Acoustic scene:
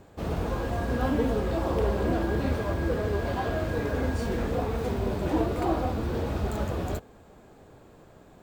subway station